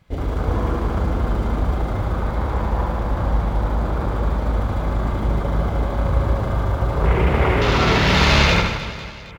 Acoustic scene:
street